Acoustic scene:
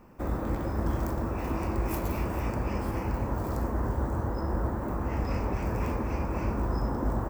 park